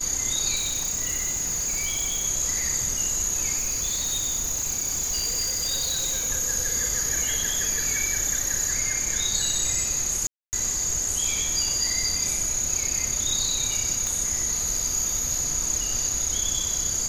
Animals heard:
Amazonian Motmot, Buff-throated Woodcreeper, Hauxwell's Thrush, Piratic Flycatcher